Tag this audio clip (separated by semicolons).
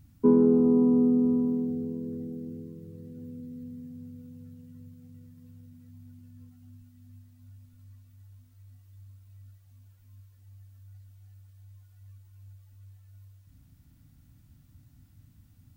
guitar; open-chords; chords; 7th; clean; nylon-guitar; acoustic